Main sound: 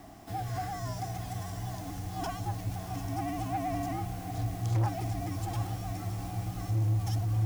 mosquito